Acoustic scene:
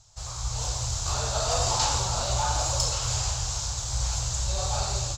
restaurant